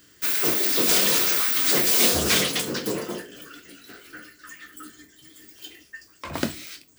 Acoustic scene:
kitchen